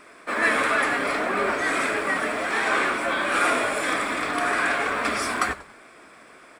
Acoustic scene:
restaurant